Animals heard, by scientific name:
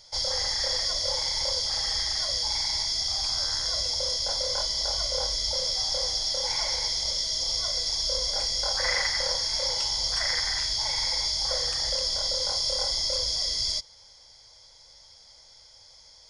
Boana albopunctata, Boana lundii, Physalaemus cuvieri